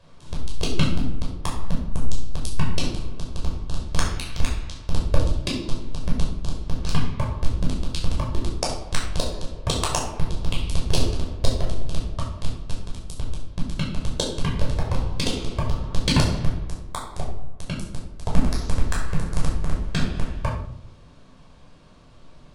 A series of synthesized sparks. From my Sparks sample pack.
electric, electro, electronic, glitch, noise, processed, spark, synth